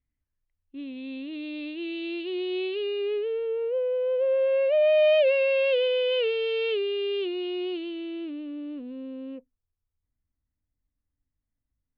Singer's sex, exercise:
female, scales